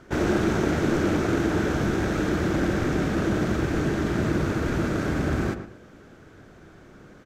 Electric Water Kettle Finale
Boiling some water.
beverage, boiler, boiling, steam